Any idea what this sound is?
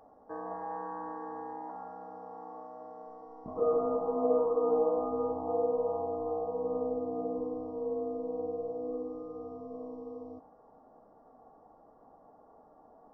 This is a compilation of a series of spanner drops slowed 16X. Given the original spanner was 25 cm, you can imagine this sound to be three 4 meter long spanners made into a wind-chime.